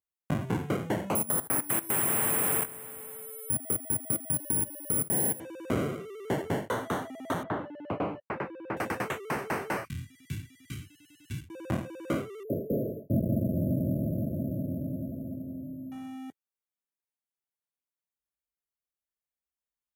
block wave
made with beep box
music, block, beepbox, beats, song